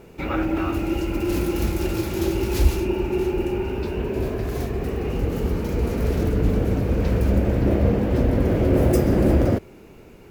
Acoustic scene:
subway